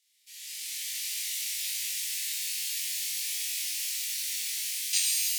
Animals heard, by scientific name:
Odontura aspericauda